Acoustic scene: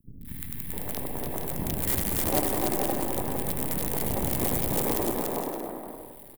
crowded indoor